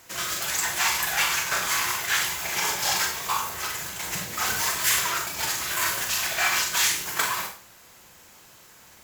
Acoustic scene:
kitchen